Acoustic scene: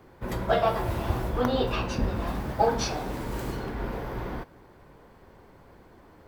elevator